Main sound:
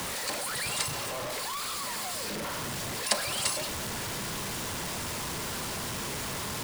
lawn mower